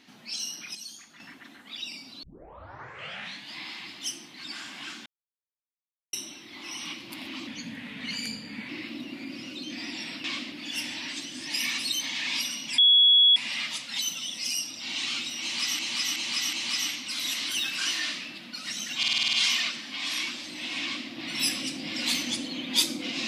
A sound of bird tweets and chirps.
Bird, Chirp, Tweet